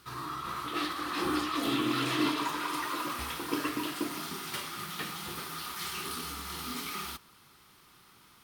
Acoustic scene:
restroom